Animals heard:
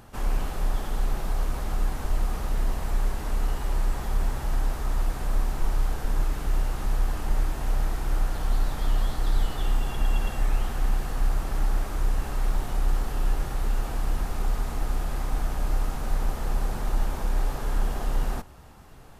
American Robin, Purple Finch